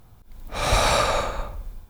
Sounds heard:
breathing, respiratory sounds